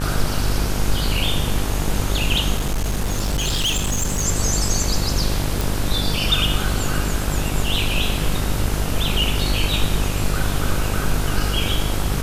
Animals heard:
American Crow, Black-and-white Warbler, Chestnut-sided Warbler, Red-eyed Vireo